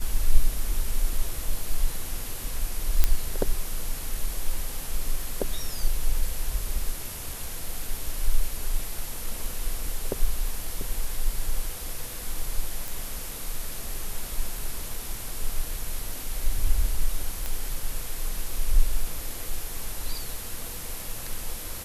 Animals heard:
Hawaii Amakihi